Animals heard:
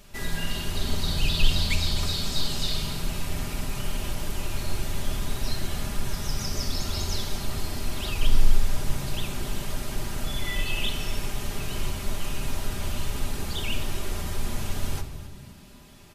Chestnut-sided Warbler, Eastern Wood pewee, Ovenbird, Red-eyed Vireo, Wood Thrush